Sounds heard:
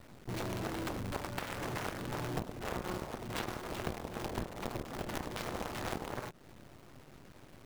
keyboard (musical), musical instrument, music